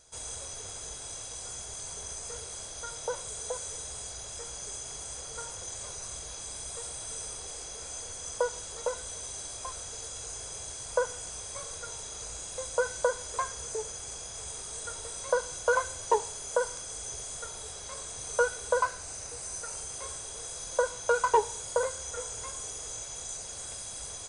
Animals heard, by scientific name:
Boana faber